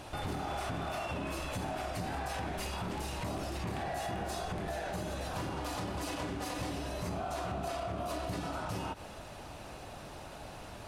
TRATADA190127 0793 organoizada uuuuuu
Radio Talk - Stadium - Recording - Soccer - Ambience
Stadium, Talk, Recording, Radio, Ambience, Soccer